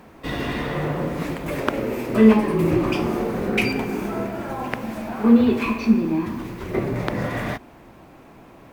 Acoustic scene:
elevator